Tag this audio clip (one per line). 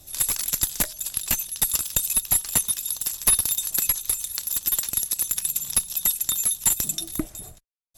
alarm
bell
keys